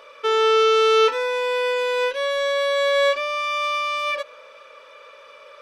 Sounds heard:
bowed string instrument, musical instrument, music